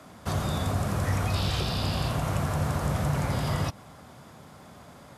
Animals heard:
Red-winged Blackbird